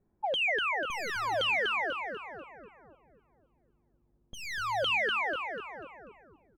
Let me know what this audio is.
Electric Loop
electric, Loop, VirtualDJ